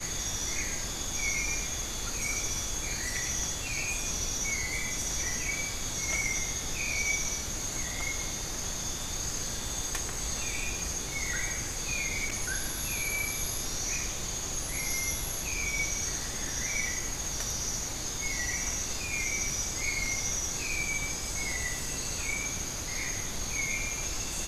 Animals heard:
Amazonian Barred-Woodcreeper, Dull-capped Attila, White-necked Thrush